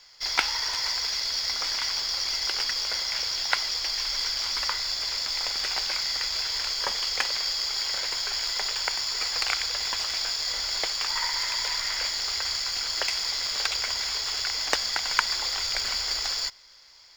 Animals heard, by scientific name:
Boana albopunctata